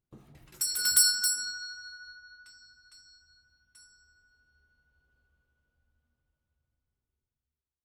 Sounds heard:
doorbell, door, domestic sounds and home sounds, alarm